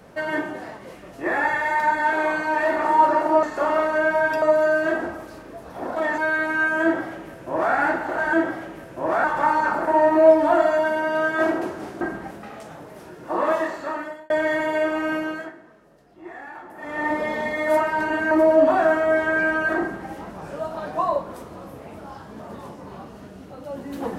Street Ambience muezzin
Recorded in Agadir (Morocco) with a Zoom H1.
Agadir, ambience, Arabic, Morocco, muezzin, prayer, street